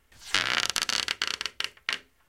Sound of a cable. Recorded with Edirol R-1 & Sennheiser ME66.
cable, rolling